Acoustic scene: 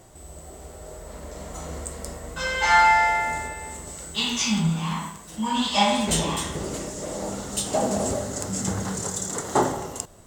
elevator